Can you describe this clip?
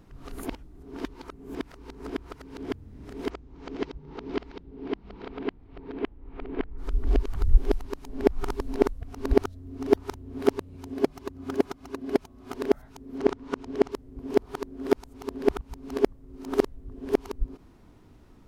Reverso de algo
Something accidentally recorded in reverse Zoom H1
mental, reversed, sad, wierd